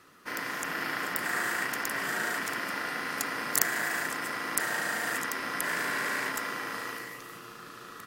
Keyboard click and whirring of harddrive
Macbook, failure, computer